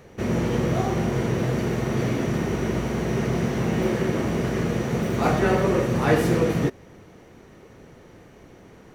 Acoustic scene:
cafe